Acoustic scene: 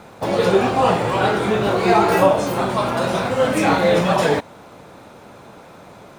crowded indoor